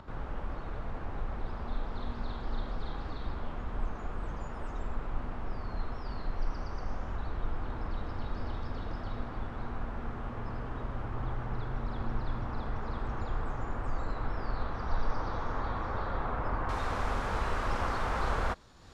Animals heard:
Black-throated Blue Warbler, Blackburnian Warbler, Ovenbird, Red-eyed Vireo